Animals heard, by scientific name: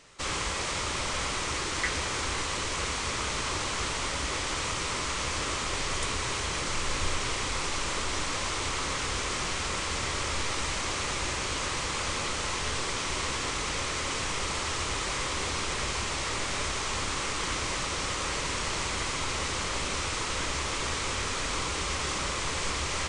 Boana bischoffi